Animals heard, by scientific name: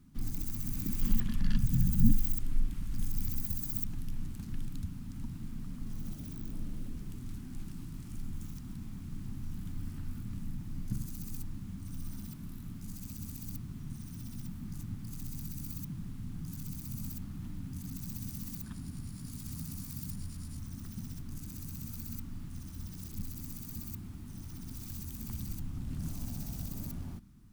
Parnassiana chelmos